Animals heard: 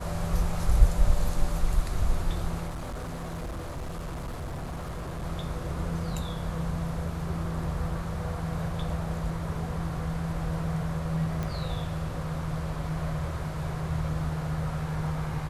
Red-winged Blackbird